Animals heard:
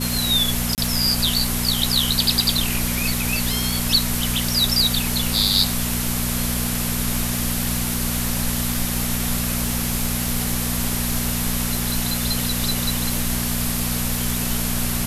Eurasian Skylark, Hawaii Amakihi